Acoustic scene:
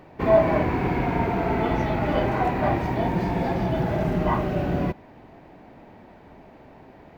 subway